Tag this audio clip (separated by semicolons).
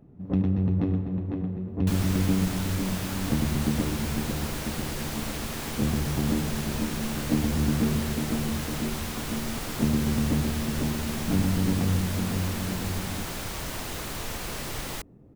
action; foreboding; mysterious; mystery; Ominous; pulsating; strings; suspense; Suspenseful; swelling; tense; tension; thriller